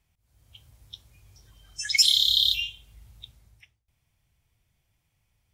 Red-Winged Blackbird 03202020
Call of a Red-Winged Blackbird I recorded with my cell phone and processed with Audacity. This was recorded in Ferndale, WA USA during my daily walk.
Bird, Blackbird, Field-Recording, Red-Winged